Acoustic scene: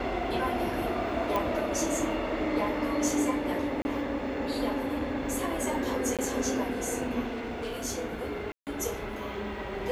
subway